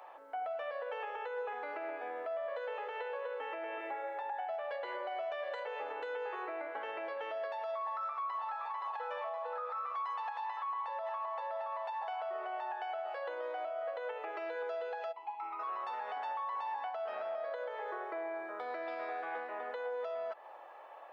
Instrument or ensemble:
solo piano